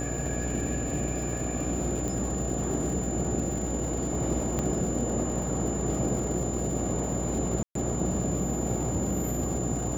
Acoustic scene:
subway